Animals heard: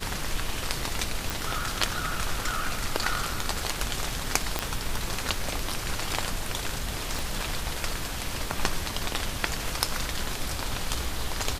American Crow